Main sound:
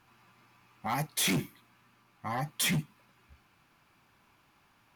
sneeze